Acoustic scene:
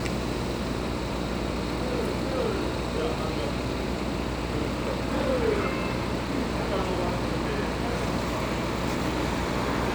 street